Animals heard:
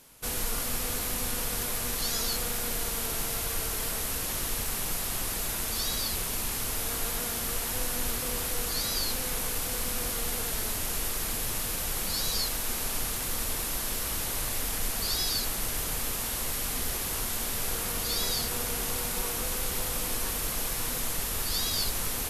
Hawaii Amakihi